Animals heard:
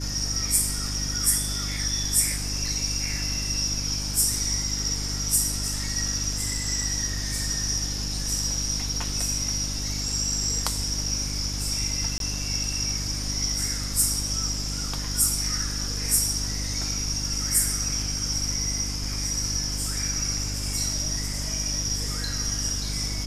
Black-faced Antthrush, Collared Trogon, Gray Antbird, Hauxwell's Thrush, Plain-winged Antshrike, Plumbeous Pigeon, Screaming Piha, unidentified bird